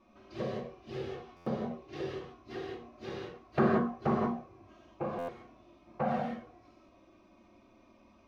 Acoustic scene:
kitchen